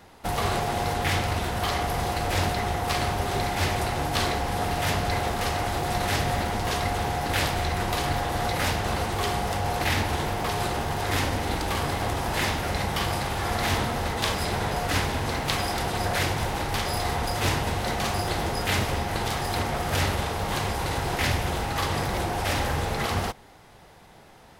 Sound from Die Sinking Workshop located at the Kelham Island Museum in Sheffield. Recorded on May 27, 2018, with a Zoom H1 Handy Recorder.